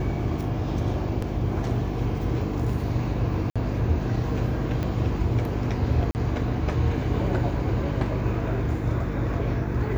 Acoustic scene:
street